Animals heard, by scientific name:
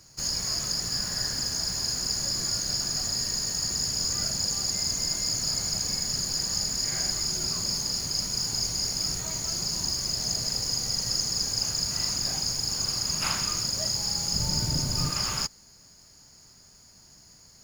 Loxoblemmus arietulus